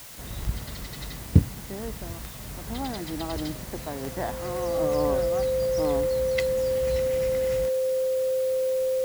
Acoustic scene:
park